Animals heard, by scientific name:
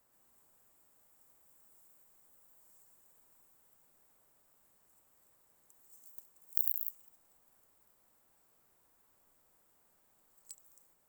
Stenobothrus rubicundulus